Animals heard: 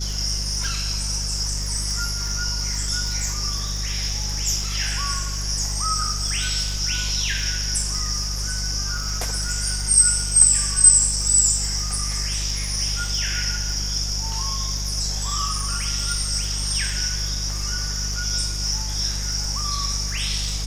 Gray Antbird, Screaming Piha, White-throated Toucan